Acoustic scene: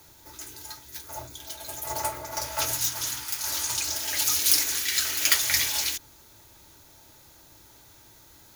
kitchen